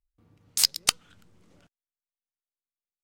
coca Cola
opening a can of coke